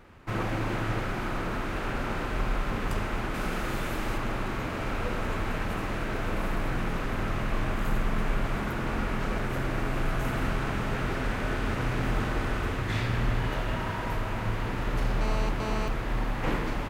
RG Open Parking Garage
Stationary recording of the ambiance of a open two level garage.